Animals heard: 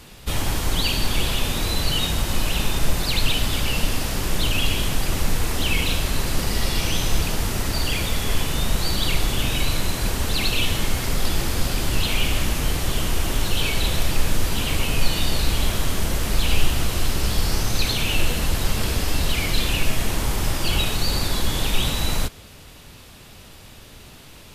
Black-throated Blue Warbler, Eastern Wood pewee, Pine Warbler, Red-eyed Vireo, Wood Thrush